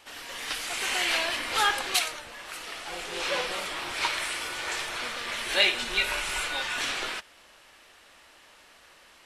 toys section 191210
19.12.2010: about 19.30. toys section in Real supermarket in M1 commercial center in Poznan on Szwajcarska street in Poznan.Poeple voices (parents and their children).